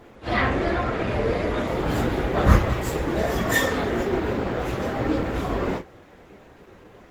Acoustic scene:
cafe